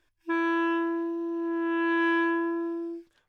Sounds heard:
wind instrument and woodwind instrument, musical instrument, music